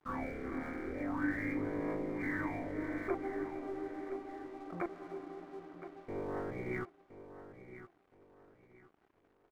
dirty synthesizer arabic-scale melody. cheers :)
melody, 140bpm, drums, wobble, delay, dubstep, dirty, pad, phaser, atmospheric, loop, synthesizer, arabic, reverb